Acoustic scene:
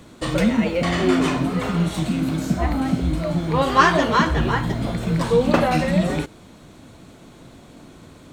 crowded indoor